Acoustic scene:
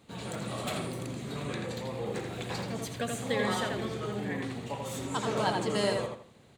crowded indoor